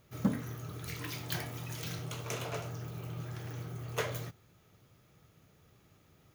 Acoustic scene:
restroom